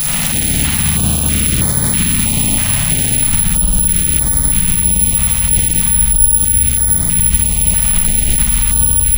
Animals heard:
Red-winged Blackbird